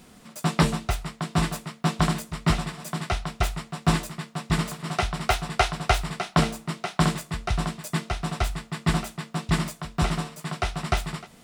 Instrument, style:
drum kit, latin